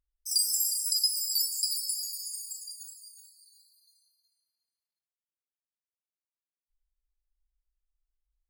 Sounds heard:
chime, bell